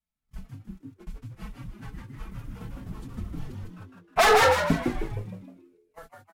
dog on stairs
A cartoonish sound of feet scrambling or pattering at a fast run. Could also be used for a tumbling sound. Was created by having a medium-sized dog chase a tennis ball down a flight of stairs.
tumble, tumbling, dog, feet